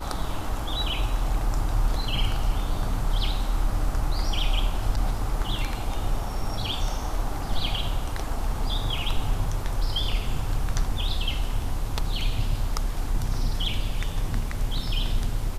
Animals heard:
Black-throated Green Warbler, Red-eyed Vireo